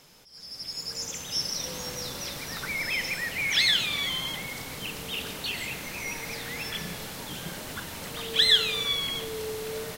2014 10 04 Fazenda Cana Verde morning birds 4
Early morning before sunrise on a big farm, so-called fazenda, in the Sao Paulo hinterland, near Campinas, Brazil. Song and calls of birds near the residential area of the farm, by a small pond. Waterfall noise in the background.
Sao-Paulo, bird, birds, birdsong, brasil, brazil, farm, field-recording, forest, morning, nature, pond, scrub